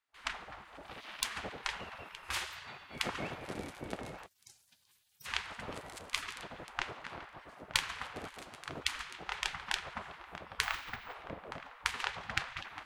Fireworks New Year´s Eve
Midnight celebration of New Year´s Eve in a residential quarter of Prague. Fireworks, explosions, fire-crackers, rockets, loud sounds. Ambience. Recorded by Zoom H4n and normalized.
celebration, Eve, explosion, fire-crackers, firecrackers, fire-works, fireworks, New, rocket, s, year